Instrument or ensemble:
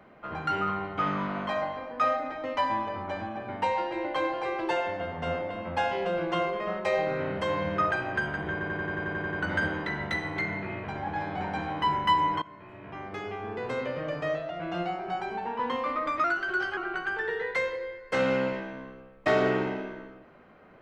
solo piano